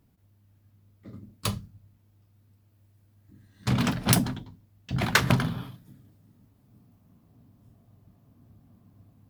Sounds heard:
light switch, window open close